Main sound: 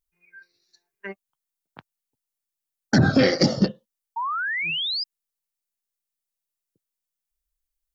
cough